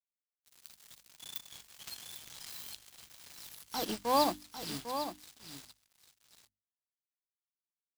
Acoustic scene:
park